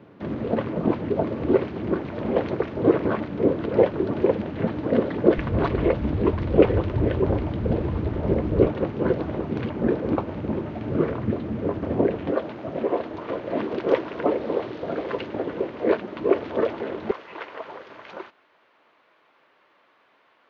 toxic area
Processed version of sample
to make it sound thick and dirtier. Its th sound of a sulfur hotspring with pitch changed